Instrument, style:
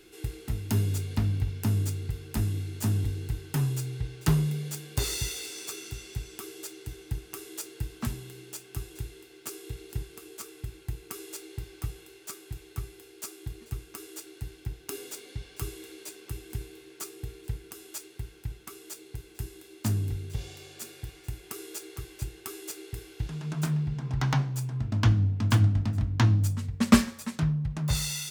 drum kit, latin